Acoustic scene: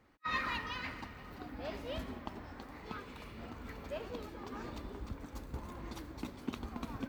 park